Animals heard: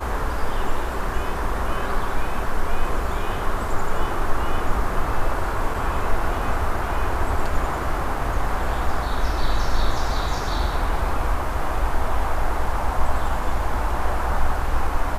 Black-capped Chickadee, Ovenbird, Red-breasted Nuthatch, Red-eyed Vireo